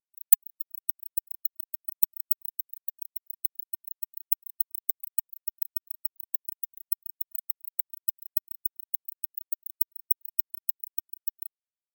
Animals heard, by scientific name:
Barbitistes kaltenbachi